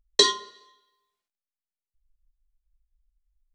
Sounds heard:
cowbell, bell